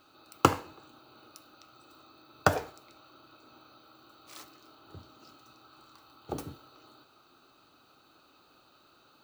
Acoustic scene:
kitchen